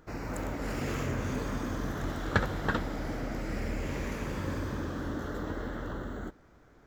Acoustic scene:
residential area